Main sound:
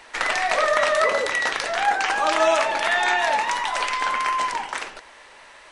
clapping